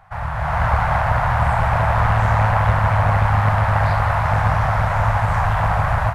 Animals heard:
Eastern Towhee